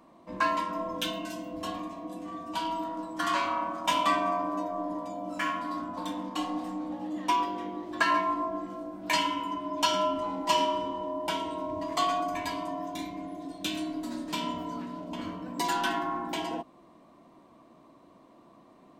THAILAND WAT PHRATHAT DOI SUTHEP BELLS
Bells recorded in Wat Phrathat Doi Shutep, temple near Chiang Mai in Thailand, december 2012.